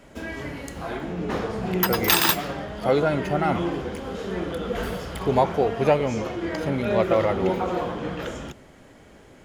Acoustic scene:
restaurant